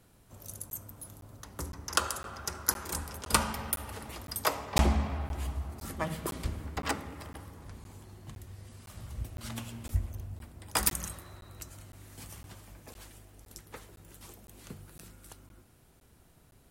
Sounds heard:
door open close, footsteps, keychain